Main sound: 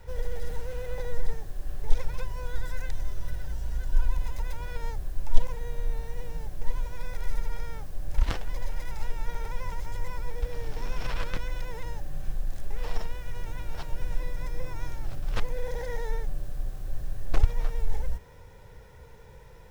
mosquito